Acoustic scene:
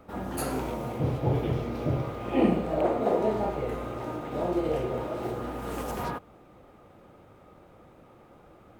cafe